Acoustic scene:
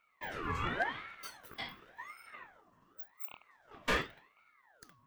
elevator